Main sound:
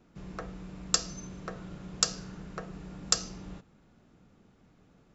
valve